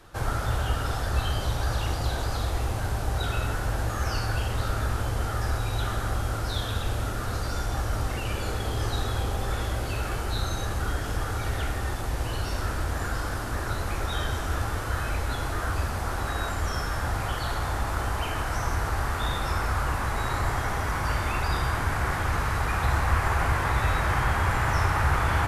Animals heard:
American Crow, Gray Catbird